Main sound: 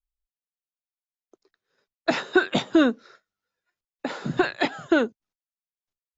cough